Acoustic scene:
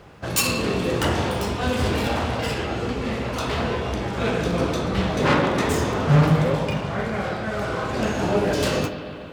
restaurant